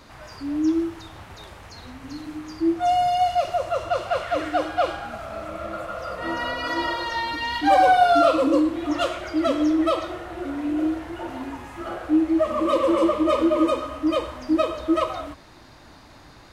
2012 05 2012 Siamang gibbon
Rutting cries of a group of Siamang gibbons in the Duisburg zoo, Germany. Very loud and impressive. Zoom H4n